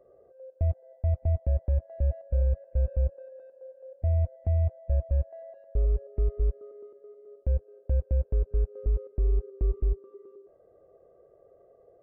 sinewave plings with some delay and a sinewave bass! cheerio :)
loop, bass, synthesizer, electronic, atmosphere, dark, 140bpm, synth, sine